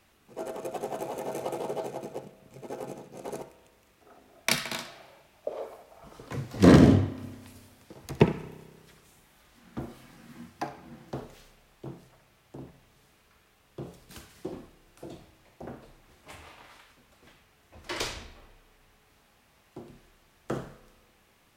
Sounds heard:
door open close, footsteps